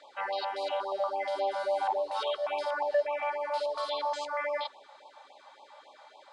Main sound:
violin